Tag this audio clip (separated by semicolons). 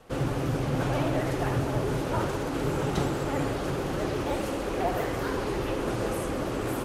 departing; railroad; station; train